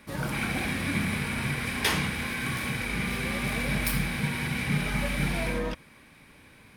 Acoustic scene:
cafe